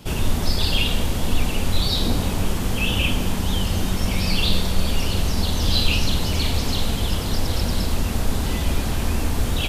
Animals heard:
Indigo Bunting, Mourning Warbler, Ovenbird, Red-eyed Vireo